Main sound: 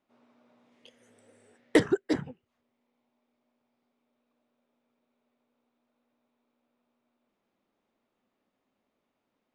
cough